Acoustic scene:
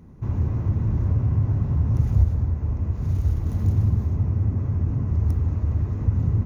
car